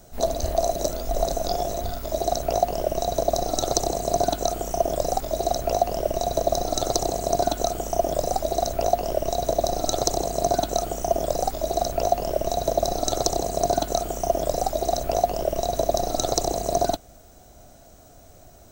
Boiling Liquid
boiling, bubbling, cooking, environmental-sounds-research, gurgling, liquid